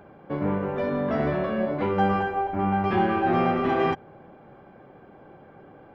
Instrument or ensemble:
solo piano